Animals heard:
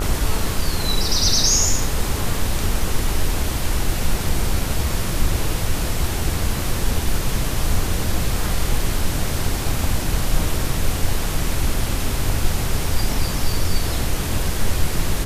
Black-throated Blue Warbler, Yellow-rumped Warbler